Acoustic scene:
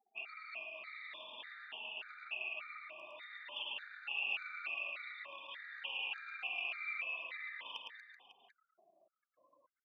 subway station